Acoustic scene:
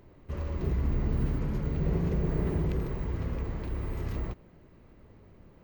bus